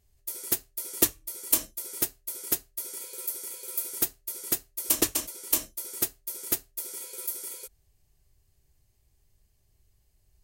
hihats 120bpm-05
120bpm, club, dubstep, electro, electronic, hihats, house, snare, techno, trance